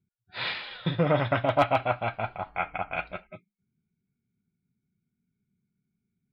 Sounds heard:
laughter, human voice